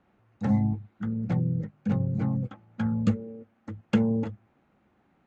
20090109 guitar playing
guitar, songs